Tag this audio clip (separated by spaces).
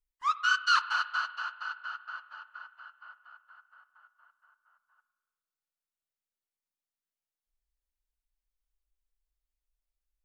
efx sound effect